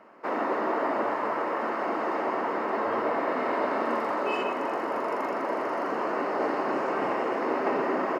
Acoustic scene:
street